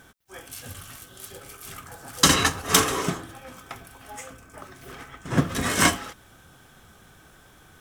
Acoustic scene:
kitchen